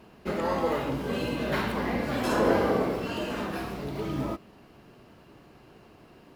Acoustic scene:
crowded indoor